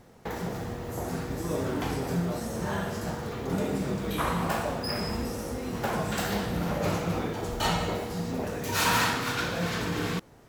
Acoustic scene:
cafe